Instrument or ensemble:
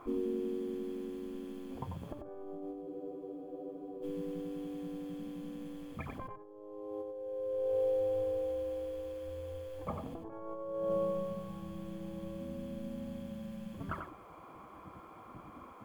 electric guitar